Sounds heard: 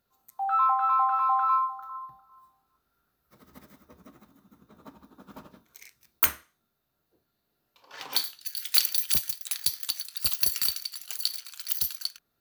keychain, phone ringing